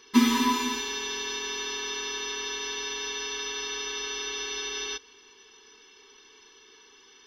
Rewind Block Swap 02
synthetic-atmospheres, ethereal